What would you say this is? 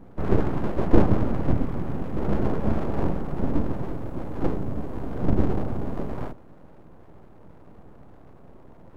Single huge clap of thunder
Single clap of thunder. Zoom H5, internal capsules.